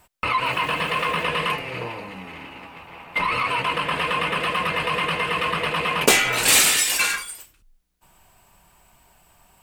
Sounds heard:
glass, engine, car, motor vehicle (road), vehicle